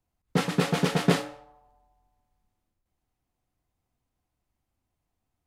Snare Drum, Multi Hits, A (H1)
Raw audio of striking a snare drum multiple times with a wooden drumstick. I recorded this simultaneously with a Zoom H1 and Zoom H4n Pro to compare the quality. The recorders were about 50cm away from the drum.
An example of how you might credit is by putting this in the description/credits:
The sound was recorded using a "H1 Zoom recorder" on 31st October 2017.
drums, percussion, drumstick, hit, hits, snare, drum